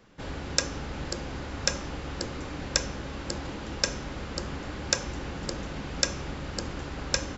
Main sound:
valve